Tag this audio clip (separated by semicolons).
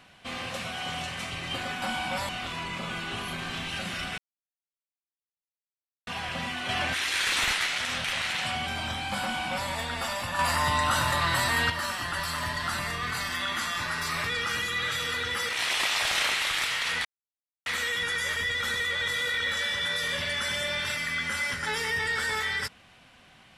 crowds; festival; fireworks; karnavires; malta; performance; poland; poznan; street; theatre